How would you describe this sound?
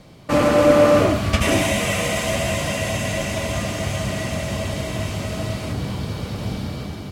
Tilt Train Compressor
Recording of a compressor working underneath a tilt train.
Recorded using the Zoom H6 Stereo Shotgun module.